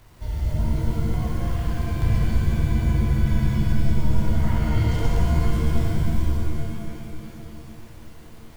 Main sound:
mosquito